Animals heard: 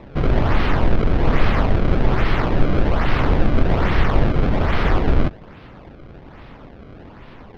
Black-throated Green Warbler